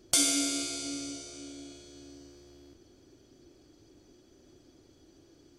splash ting 2
This was hit again with my plastic tip on a 17" ride